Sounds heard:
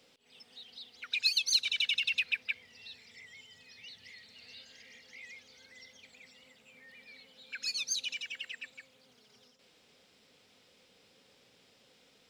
bird vocalization and bird call and bird song, bird, wild animals, animal